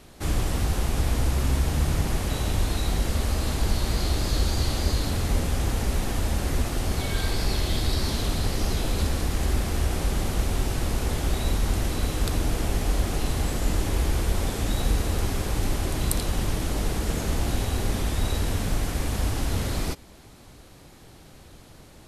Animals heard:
Common Yellowthroat, Eastern Wood-Pewee, Ovenbird, Wood Thrush